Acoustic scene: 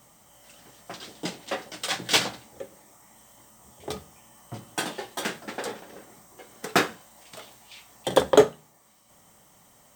kitchen